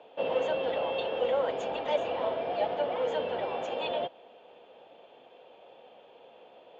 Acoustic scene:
car